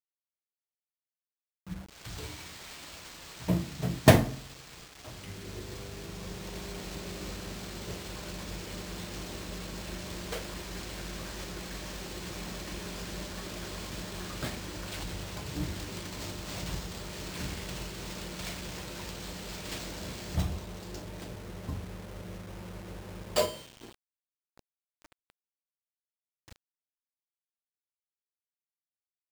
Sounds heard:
footsteps, light switch, microwave, running water